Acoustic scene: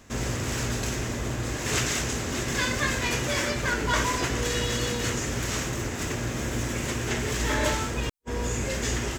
restaurant